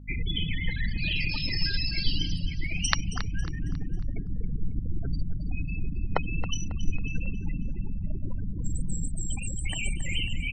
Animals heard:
Black-and-white Warbler, Black-throated Green Warbler, Eastern Wood pewee, Ovenbird, Red-breasted Nuthatch, Rose-breasted Grosbeak